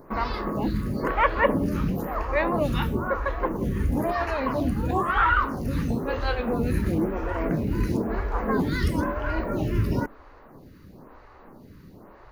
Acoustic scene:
park